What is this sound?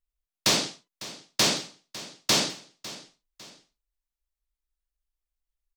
Sub 37 Noise Snare
Making synth noises with the Sub 37